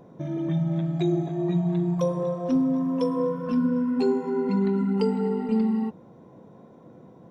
Calming/Relaxing Ambience Music Loop
120 BPM Ambience sound/music.
Created with FL studio with some VST
Loop, Ambience, Music, atmosphere